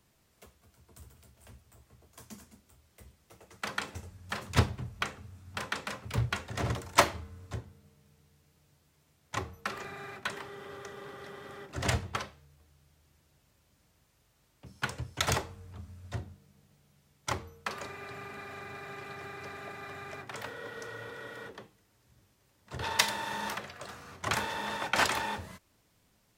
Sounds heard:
keyboard typing